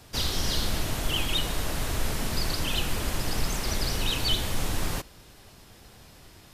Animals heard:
Chestnut-sided Warbler, Ovenbird, Red-eyed Vireo, Wood Thrush